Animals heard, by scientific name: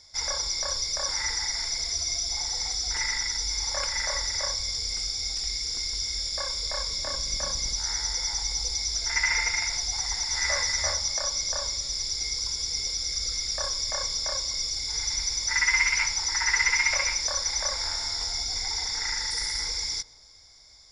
Boana albopunctata, Boana lundii